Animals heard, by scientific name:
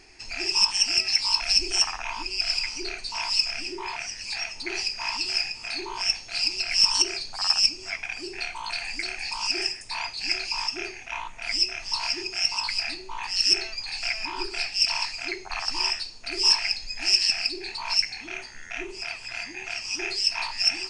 Boana raniceps, Dendropsophus minutus, Leptodactylus labyrinthicus, Phyllomedusa sauvagii, Pithecopus azureus, Scinax fuscovarius